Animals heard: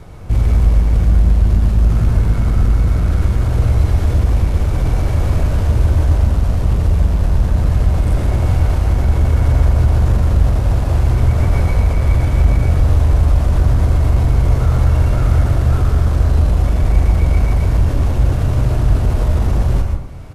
American Crow, White-breasted Nuthatch